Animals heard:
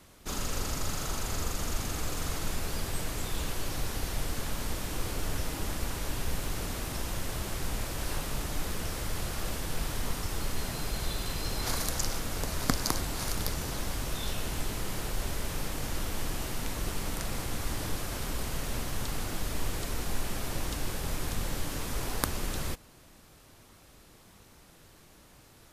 Red Squirrel, Yellow-rumped Warbler